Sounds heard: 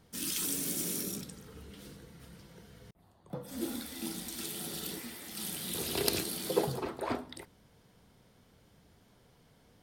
running water, toilet flushing